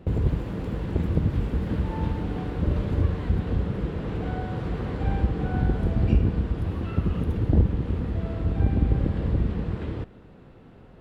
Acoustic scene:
park